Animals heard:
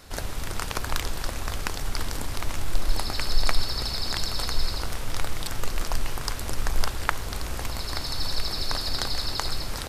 Dark-eyed Junco